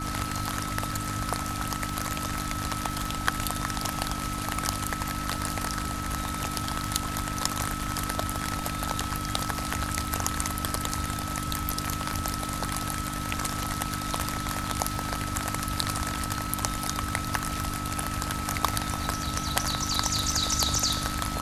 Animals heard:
Black-capped Chickadee, Ovenbird